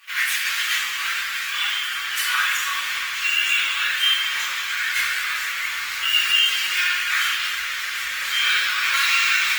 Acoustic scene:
subway station